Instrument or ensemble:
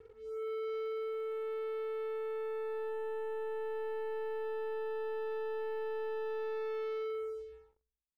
alto saxophone